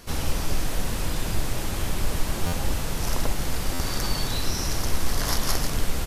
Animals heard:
Black-throated Blue Warbler, Black-throated Green Warbler